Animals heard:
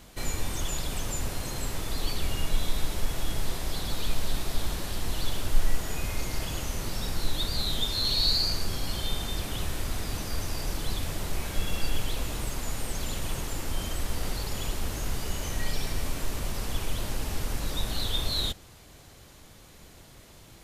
Black-capped Chickadee, Black-throated Blue Warbler, Blackburnian Warbler, Brown Creeper, Ovenbird, Red-eyed Vireo, Wood Thrush, Yellow-rumped Warbler